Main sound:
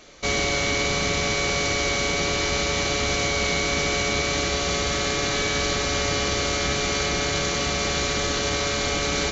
pump